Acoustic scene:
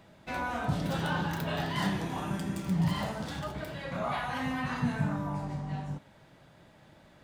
cafe